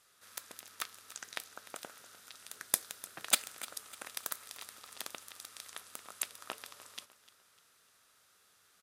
Frying an egg. Recorded using a Rode NT4 into a Sony PCM D50.